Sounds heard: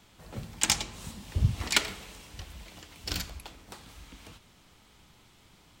door open close, keychain